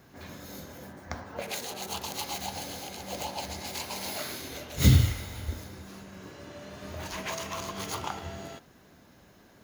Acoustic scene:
restroom